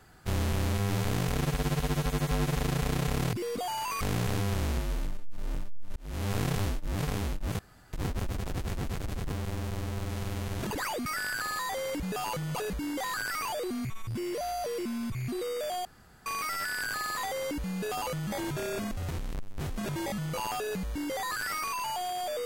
Created by cranking a filter to max resonance, adding distortion, then slowly sweeping the frequency control on a bit crusher.